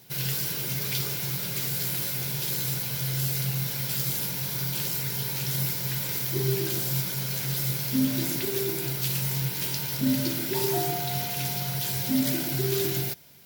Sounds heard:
bell ringing, phone ringing, running water